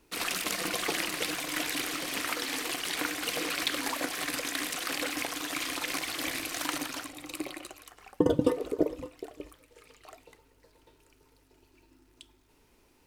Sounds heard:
toilet flush, domestic sounds and home sounds